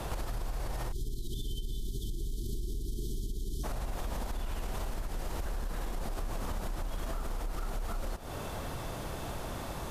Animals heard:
American Crow, Blue-headed Vireo, Hermit Thrush